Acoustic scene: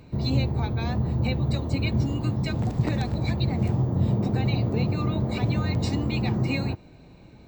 car